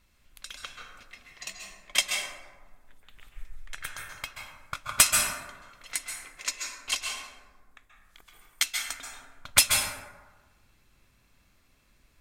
Dismantling scaffolding
building, construction, Dismantling, drilling, scaffolding, work